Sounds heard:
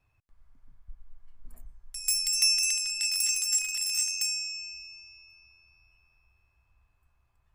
bell